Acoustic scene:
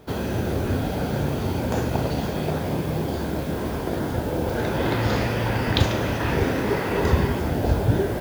residential area